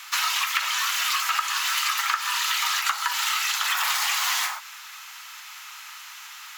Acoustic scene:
kitchen